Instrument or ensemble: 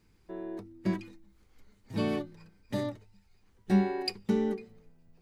acoustic guitar